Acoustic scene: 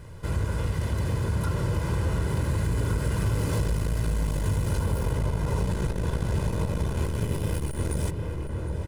street